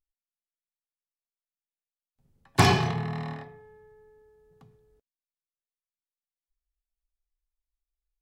5 Audio Track
strings, fork, vibration
fork, strings